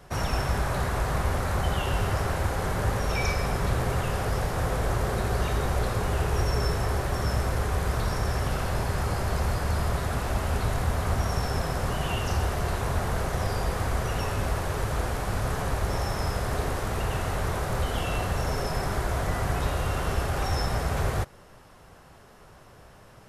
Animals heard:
Baltimore Oriole, Red-winged Blackbird